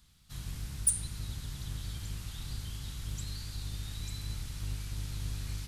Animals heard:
Eastern Wood-Pewee, Ovenbird, Warbling Vireo